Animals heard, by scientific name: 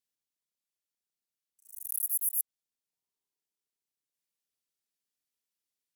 Callicrania ramburii